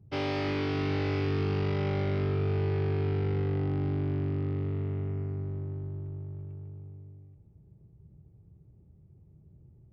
G2 Power Chord Open
Melodic, Electric-Guitar, Distortion